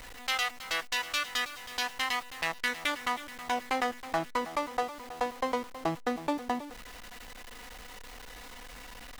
TR LOOP 0407
loop psy psy-trance psytrance trance goatrance goa-trance goa